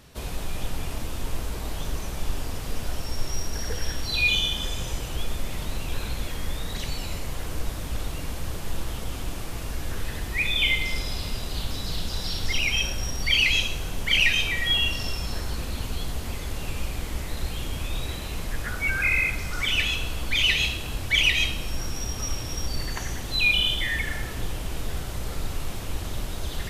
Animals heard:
American Robin, Black-throated Green Warbler, Eastern Wood pewee, Ovenbird, Wood Thrush